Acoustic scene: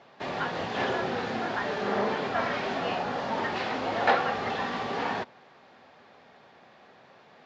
restaurant